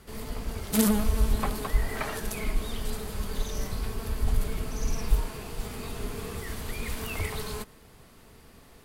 Lot's a bees in a bush
Enregistrement de nombreuses abeilles entrain de butiner un buisson
Record with a H2n